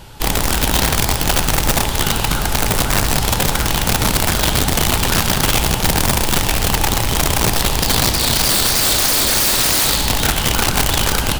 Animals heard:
American Crow, Ovenbird, Red-eyed Vireo